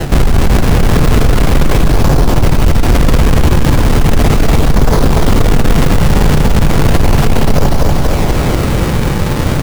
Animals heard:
Blue-headed Vireo, Mourning Dove